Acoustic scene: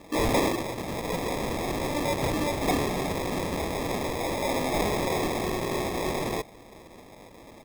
elevator